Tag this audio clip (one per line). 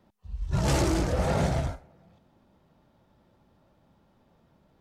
beast
growl
monster
snarl